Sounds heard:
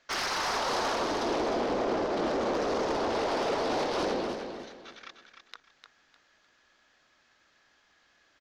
wind